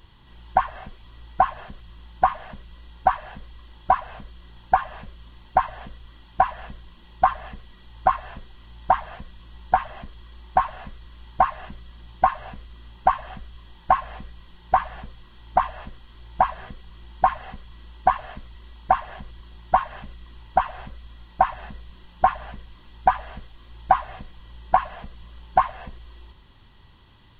CTI Cryocooler Supply Hose
Contact microphone recording of the supply side hose on a CTI cryocooler
Mono, Industrial